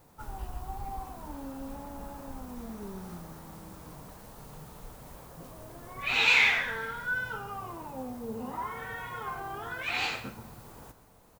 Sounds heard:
hiss, cat, domestic animals and pets, animal